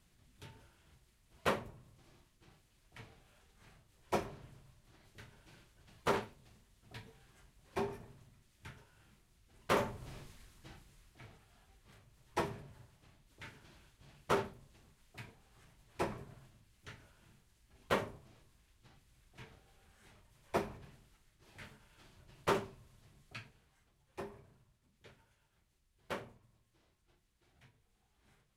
0359 Water mill
Water mill inside a traditional house at Gyeongbokgung Palace.
20120711